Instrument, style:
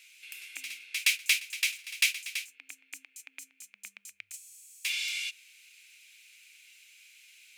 drum kit, latin